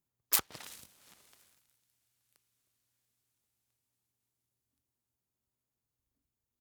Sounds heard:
fire